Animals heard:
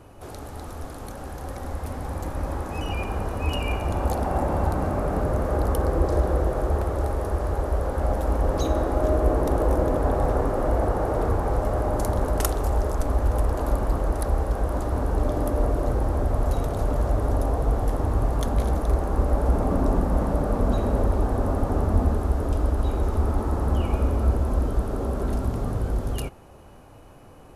American Robin, Canada Goose